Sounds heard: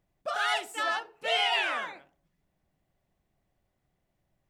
human group actions, shout, human voice